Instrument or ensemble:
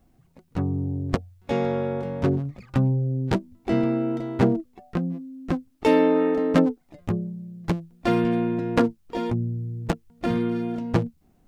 acoustic guitar